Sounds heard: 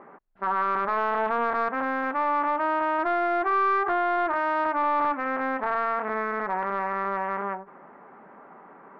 trumpet, brass instrument, musical instrument, music